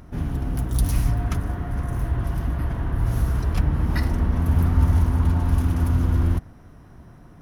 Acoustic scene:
car